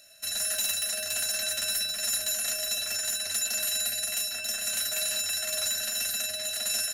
A stereo recording of a fire alarm cut to loop. Rode NT-4 > FEL battery pre-amp > Zoom H2 line in.
bell, ding, fire-alarm, loop, ring, stereo, xy